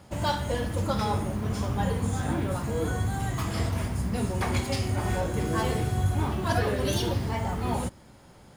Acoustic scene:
restaurant